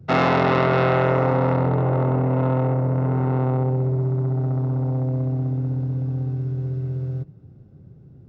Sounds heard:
guitar, plucked string instrument, musical instrument, music